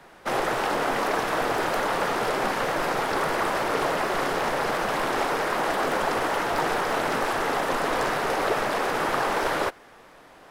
Khasaut river
Mountains river Khasaut, Karachay-Cherkessia, Russia
creek, mountains, water, stream, flow, river, rustling, rustle